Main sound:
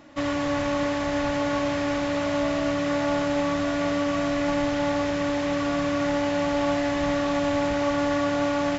fan